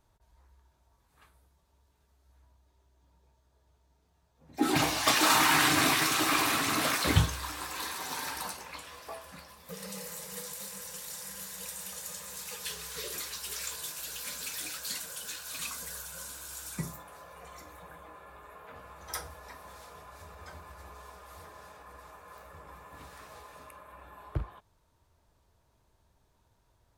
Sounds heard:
running water, toilet flushing